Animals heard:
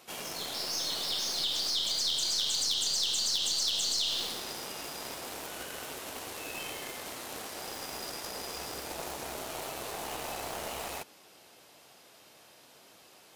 American Robin, Blue Jay, Common Yellowthroat, Dark-eyed Junco, Ovenbird, Wood Thrush